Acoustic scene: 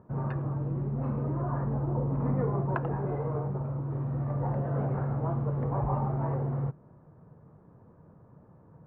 restaurant